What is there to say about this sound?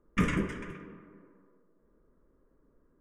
Used as a sound effect for trying to open a bolted down ventilation shaft.
shake, slam, impact, metal, rustle, locked, duct, reverb